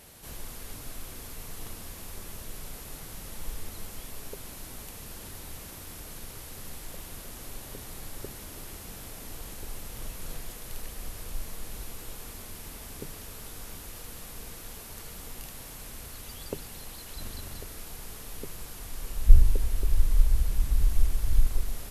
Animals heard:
Hawaii Amakihi